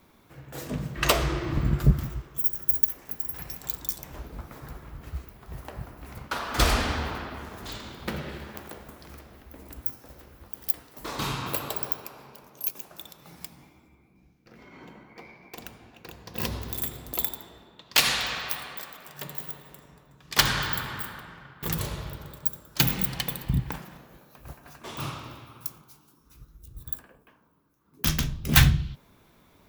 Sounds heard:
door open close, footsteps, keyboard typing, keychain